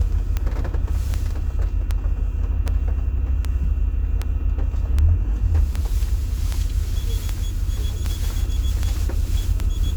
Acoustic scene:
car